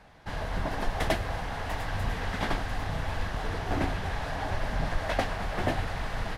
inside a train
train, passage, noise, atmosphere, background-sound, background, ambient, field-recording, ambience